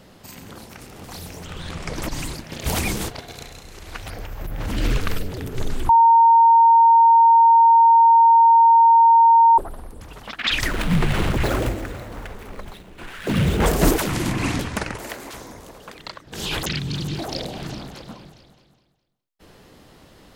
what if you could plant a pair of bionic ears on a chain of dust particles in the air and amplify that? this is a sound collage attempt to simulate the hearing-view of dust particles while they're being lifted and blown by the wind. done mainly with various spectral transformations of pinknoise, feedback and contact-mic recordings. sound sources were processed with granular time-stretching, spectral filtering, spectra-multiplication, reverb and pitch shifting.
processed, field-recording, competition, wind, feedback, granular